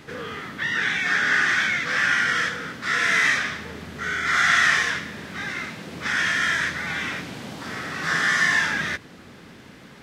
Full of crows flying and cawing over their nests in the trees, lot of wind.
Sony PCM D100
Recorded the 18 of april 2020, 11 AM.